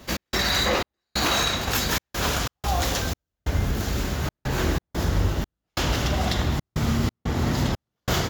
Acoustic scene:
residential area